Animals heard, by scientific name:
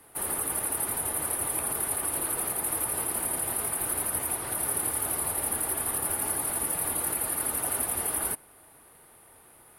Tettigonia viridissima